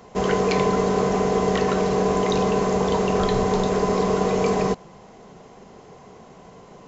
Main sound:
pump